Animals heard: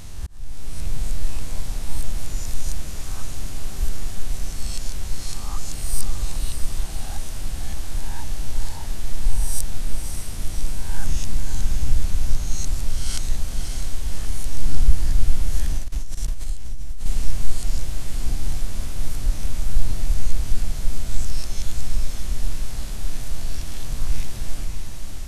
Hawaiian Petrel